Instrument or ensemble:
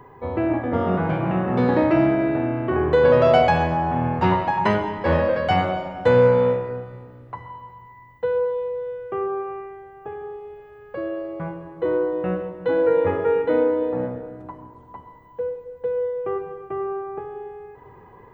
solo piano